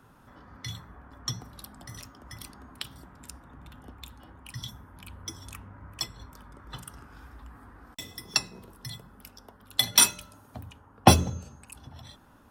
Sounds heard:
cutlery dishes